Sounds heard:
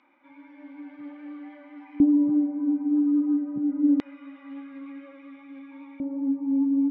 musical instrument, music